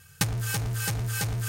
xKicks - Apprentice
Do you LOVE Hard Dance like Gabber and Hardstyle? Do you LOVE to hear a great sounding kick that will make you cry its so good?
Watch out for This kick and Several others in the xKicks 1 Teaser in the Official Release Pack.
xKicks 1 contains 250 Original and Unique Hard Dance kicks each imported into Propellerheads Reason 6.5 and tweak out using Scream 4 and Pulveriser
180, bass, distorted, techno, kickdrum, drum, style, hard, single-hit, hardcore, beat, kick-drum, kick, distortion, dirty, gabber, 180bpm